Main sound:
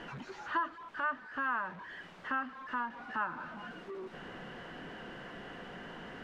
laughter